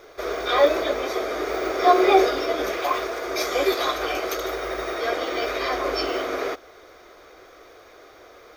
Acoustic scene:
bus